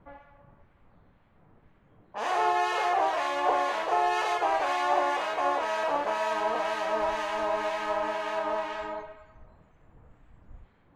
Hunting horn - Duo
Two hunting horns playing duo in the woods. Exterior recording - Mono.
Recorded in 2003.
Hunting, hunt, music, horn